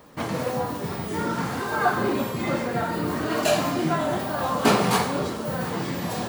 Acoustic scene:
crowded indoor